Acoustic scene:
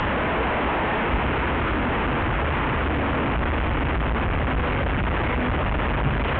street